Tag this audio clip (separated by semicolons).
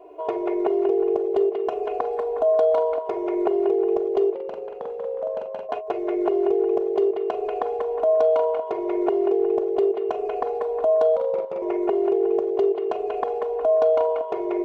Melody; Music; chimes; loop; japanese; ambience